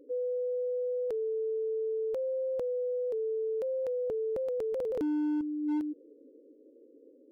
GLISIC Marijana 2020 2021 suspense
For this sound, I put 3 higher and higher tones from 523.26 hz to 441.50 hz that I copied and pasted several times, shortening them each time, then I ended up with a 200 hz tone on which I increased the level and added the wahwah effect and an echo.